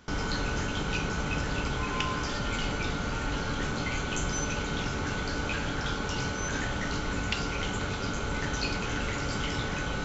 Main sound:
pump